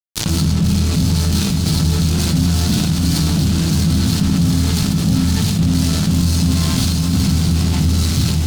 Music from the middle ages 07 2013-08-10 Douce Dame Jolie
This piece is called "Douce Dame Jolie"
This was recorded a fine Saturday in august, at the local viking market in Bork, Denmark. Three musicians played a little concert inside the viking church. Unfortunately i have no setlist, so i can't name the music.
Recorded with an Olympic LS-100 portable recorder, with internal mics.
Please enjoy!
bagpipe, band, bork, concert, denmark, Douce-Dame-Jolie, drum, drums, entertainment, fedel, fiddle, field-recording, gige, gigue, historical, history, hurdy-gurdy, instrumental, internal-microphone, jutland, medieval, middle-age, middle-ages, music, musicians, olympus-ls100